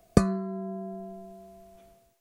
Percasserole rez A 1
household, percussion